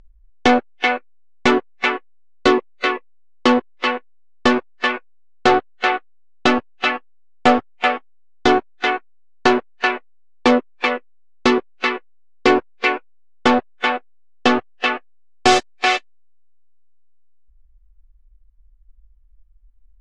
ae synthChordStab stereoToMono 120bpm
120 bpm. Key unknown. Created in Reason.
chord, chord-stab, synth